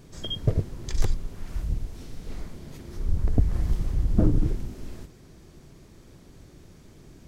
pato pato pato pato pato pato pato cuak!!
The sound of "ducks". Delta of Llobregat. Recorded with a Zoom H1 recorder.
Deltasona, ducks, especies, Llobregat, patos, sonidos, sounds